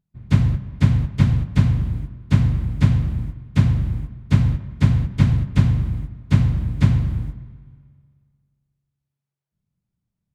FORF Drum Main Theme Perkusja 01
drums, percussion, percussion-loop